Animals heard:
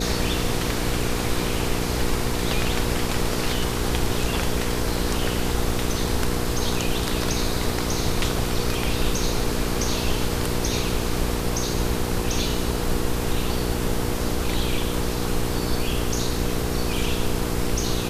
Least Flycatcher, Ovenbird, Red-eyed Vireo